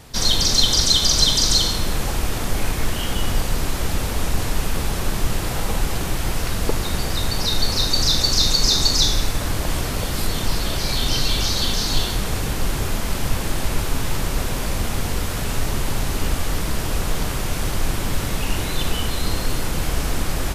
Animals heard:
Ovenbird, Swainson's Thrush